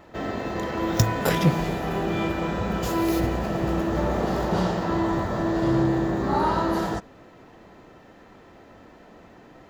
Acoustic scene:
cafe